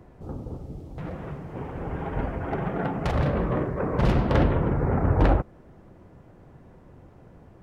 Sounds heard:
thunder, thunderstorm